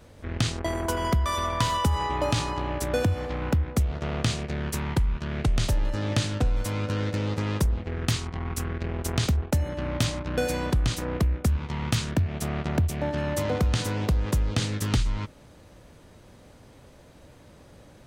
Bileda Lofe
125bpm, E, mixolydian